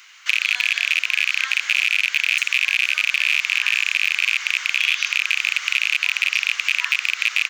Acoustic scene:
subway